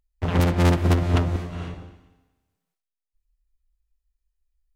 Electric buzz sound with a lot of power.